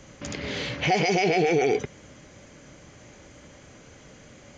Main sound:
laughter